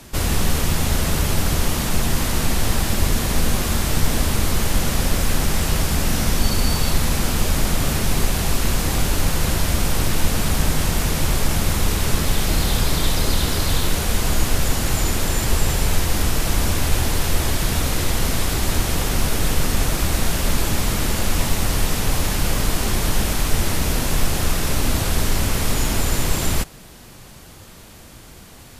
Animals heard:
Black-throated Green Warbler, Golden-crowned Kinglet, Ovenbird